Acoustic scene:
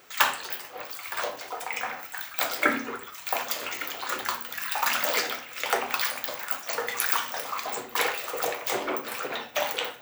restroom